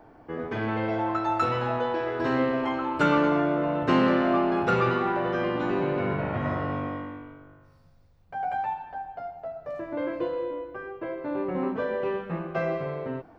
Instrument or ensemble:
solo piano